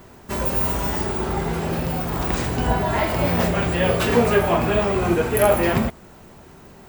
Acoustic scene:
cafe